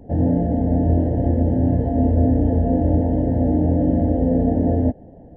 LAYERS 019 - ALCHEMIC DREAM DRONE was created using Camel Audio's magnificent Alchemy Synth and Voxengo's Pristine Space convolution reverb. I used some recordings made last year (2009) during the last weekend of June when I spent the weekend with my family in the region of Beauraing in the Ardennes in Belgium. We went to listen to an open air concert of hunting horns and I was permitted to record some of this impressive concert on my Zoom H4 recorder. I loaded a short one of these recordings within Alchemy and stretched it quite a bit using the granular synthesizing method and convoluted it with Pristine Space using another recording made during that same concert. The result is a dreamscape drone. I sampled every key of the keyboard, so in total there are 128 samples in this package. Very suitable for soundtracks or installations.